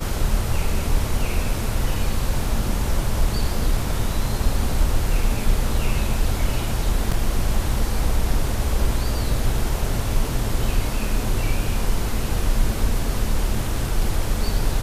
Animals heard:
American Robin, Eastern Wood pewee, Ovenbird